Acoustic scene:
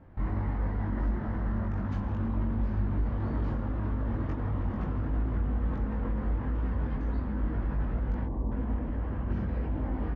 residential area